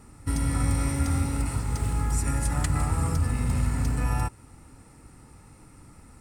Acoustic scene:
car